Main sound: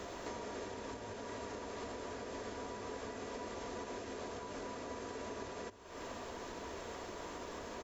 fan